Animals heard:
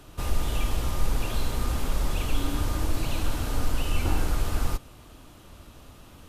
Red-eyed Vireo